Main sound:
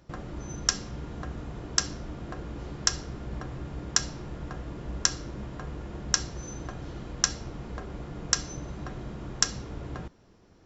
valve